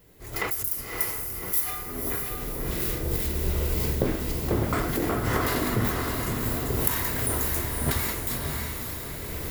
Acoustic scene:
elevator